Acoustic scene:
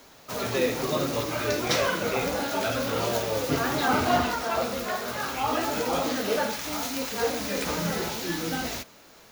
restaurant